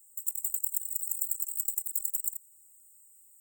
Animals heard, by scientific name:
Decticus albifrons